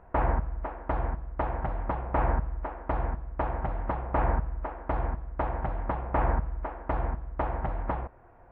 Electronic Filter Percussion 2 (120 BPM)
Electronic Percussion with Filter Mode. 120 BPM